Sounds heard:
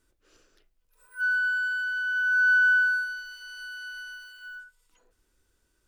wind instrument and woodwind instrument, musical instrument, music